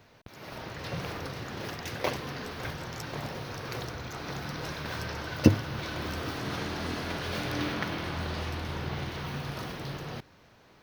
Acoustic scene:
residential area